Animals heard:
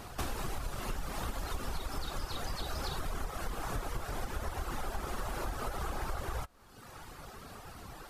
Ovenbird